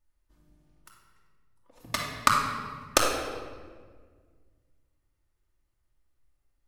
Opening a small metal box 1
Opening a small plastic box.
{"fr":"Ouvrir une petite boîte en plastique 1","desc":"Ouverture d'une petite boîte en plastique.","tags":"ouvrir ouverture plastique boite manipuler fermer"}
box, close, manipulation, open, opening, small